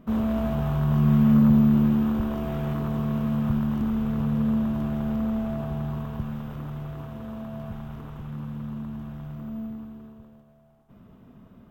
Scifi Synth Drone 305
From series of scifi effects and drones recorded live with Arturia Microbrute, Casio SK-1, Roland SP-404 and Boss SP-202. This set is inspired by my scifi story in progress, "The Movers"
arturia, casio, drone, dronesound, microbrute, noise, roland, sk-1, sp-202, sp-404, synthesizer